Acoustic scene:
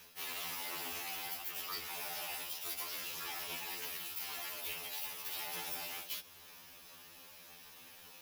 kitchen